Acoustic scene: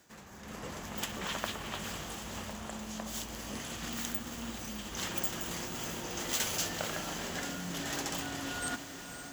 bus